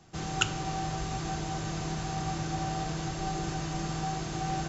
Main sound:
valve